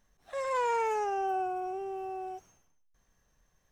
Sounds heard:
dog, domestic animals and pets, animal